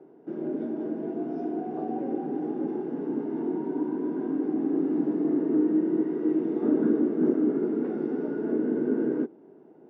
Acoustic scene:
subway